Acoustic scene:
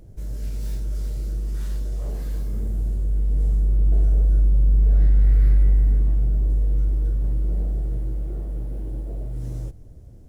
elevator